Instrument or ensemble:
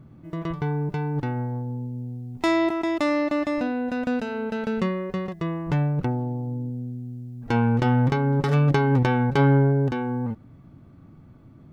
acoustic guitar